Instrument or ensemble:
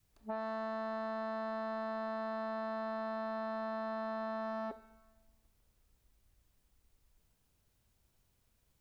accordion